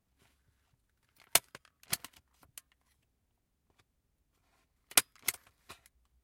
Stapling paper 02
Stapling papers with a metal stapler
crunch, stapler, office, metal